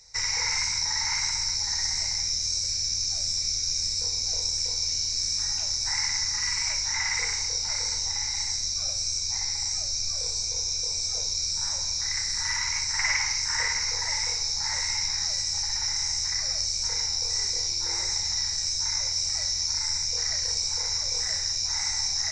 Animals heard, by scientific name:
Boana albopunctata, Boana lundii, Physalaemus cuvieri